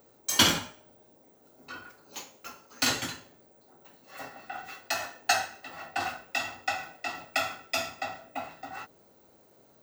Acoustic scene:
kitchen